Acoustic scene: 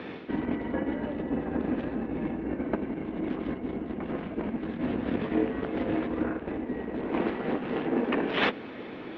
car